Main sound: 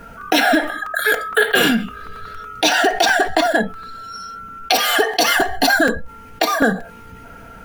cough